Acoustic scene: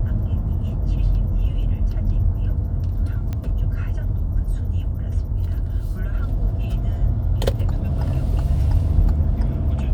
car